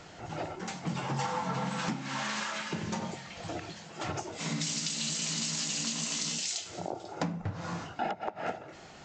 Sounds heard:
running water, toilet flushing